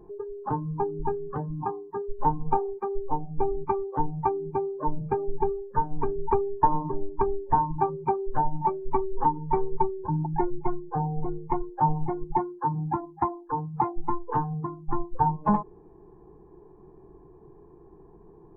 lacky box3
Recorded from a little 'lacky box' I made from a cardboard box and a few elastic bands.
string, riff, home-made, elastic